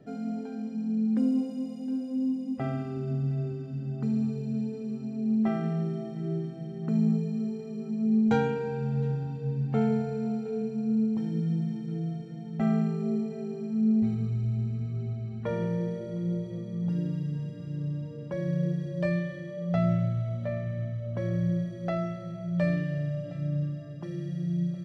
hungarian dance slowed
Brahms's Hungarian dance Arranged to create gloomily atmosphere.
Brahms, dark, claasical, midi, Hungarian-dance, slow, gloomy